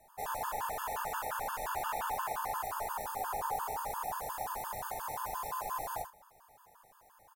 Denver Millennium Bridge 00
Contact mic recording of the Millennium Bridge in Denver, CO, USA, from the base of the main pylon. Recorded February 21, 2011 using a Sony PCM-D50 recorder with Schertler DYN-E-SET wired mic.